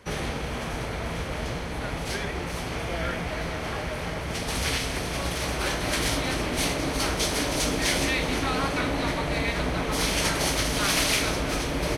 Cruiseship - inside, waste press (engine sound, loud machinery, philippinos talking). No background music, no distinguishable voices. Recorded with artificial head microphones using a SLR camera.